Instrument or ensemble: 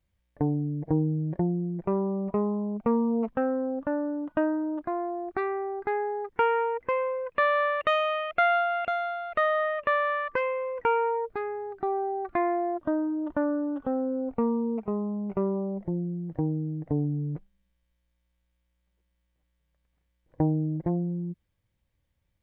electric guitar